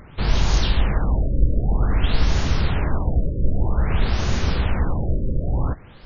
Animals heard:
Ovenbird